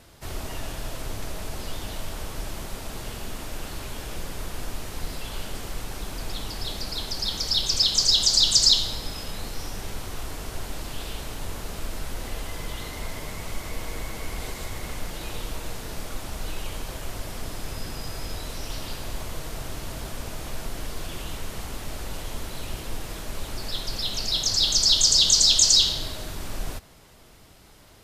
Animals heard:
Black-throated Green Warbler, Ovenbird, Pileated Woodpecker, Red-eyed Vireo